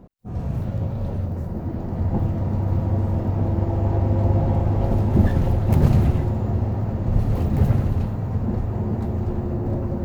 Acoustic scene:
bus